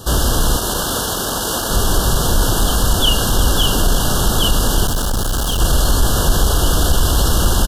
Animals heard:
American Robin